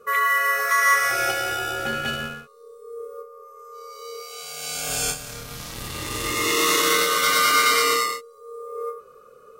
Hells Bells - 03
Bells echoing in the dark recesses of a sticky ear cavern.
ambient, bells, chimes, dark, discordant, dissonant, distorted, grain, granular, hells